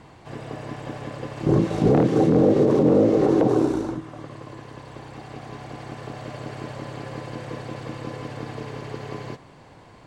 Starting engine of bmw m4. revving at the end.
Is this good quality ?